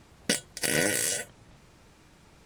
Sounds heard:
fart